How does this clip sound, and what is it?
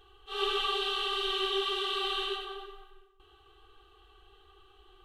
CHOIR OOOH
choral, singing, gospel